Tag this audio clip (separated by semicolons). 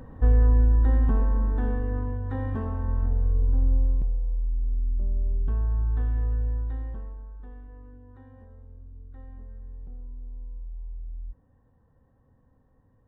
cinematic; piano; musical; music; looping; soundtrack; organ; loops; sad; melodic; melancholic; loop